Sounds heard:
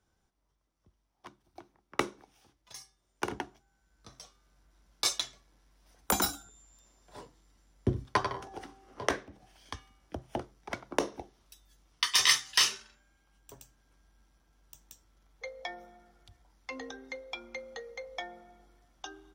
cutlery dishes, phone ringing